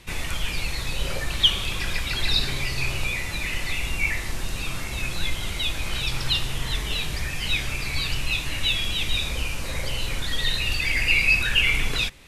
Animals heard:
Apapane, Red-billed Leiothrix